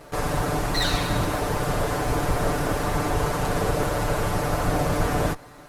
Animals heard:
Northern Flicker